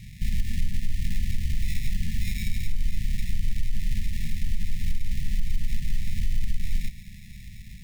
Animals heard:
American Robin, Black-throated Green Warbler, Eastern Wood pewee, Scarlet Tanager